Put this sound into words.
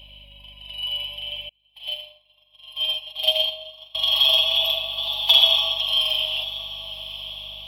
Craft Tunnel Crash Pan
Some kind of craft moving from left to right and careening of the sides of a tunnel or pipe. Transformed from a recording of the Leaf Spring Pronger.